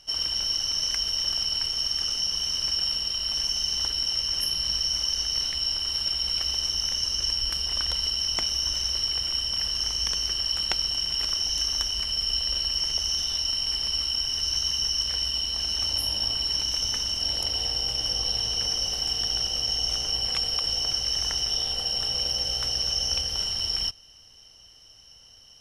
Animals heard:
White-eared Ground-Sparrow